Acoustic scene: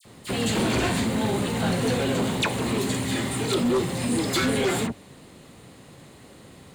crowded indoor